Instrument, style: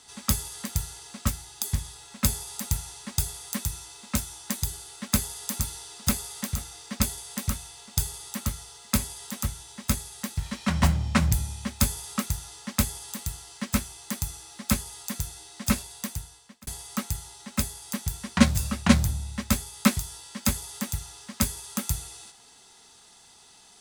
drum kit, rock